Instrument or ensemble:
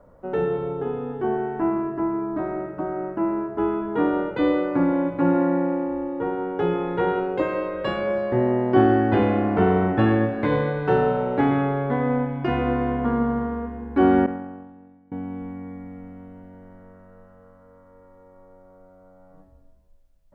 solo piano